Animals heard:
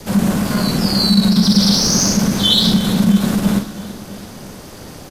Black-throated Blue Warbler, Blue-headed Vireo